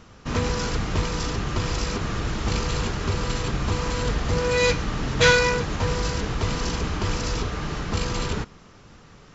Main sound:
slide rail